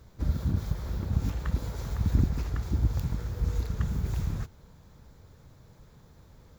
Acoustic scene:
residential area